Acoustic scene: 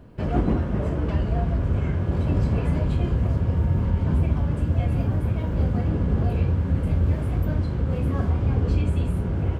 subway